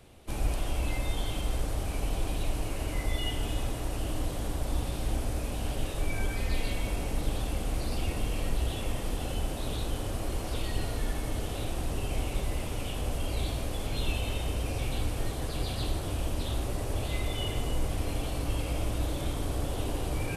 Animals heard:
Red-eyed Vireo, Wood Thrush